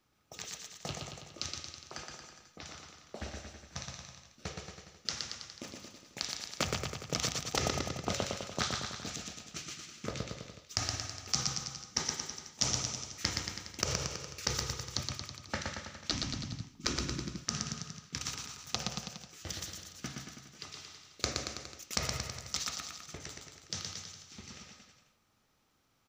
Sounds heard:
footsteps